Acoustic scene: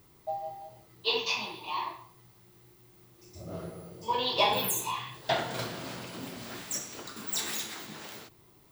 elevator